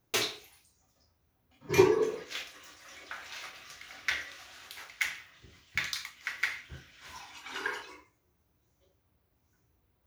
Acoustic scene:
restroom